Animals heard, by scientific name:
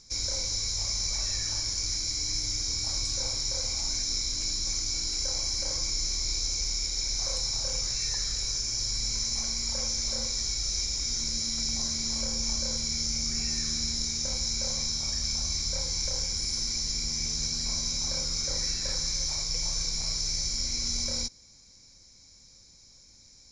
Boana lundii